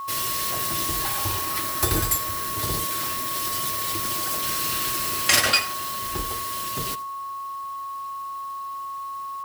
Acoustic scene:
kitchen